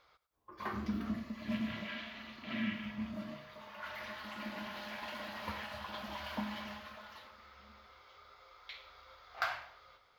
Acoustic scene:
restroom